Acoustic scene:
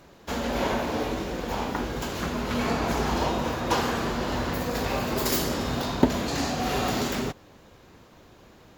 restaurant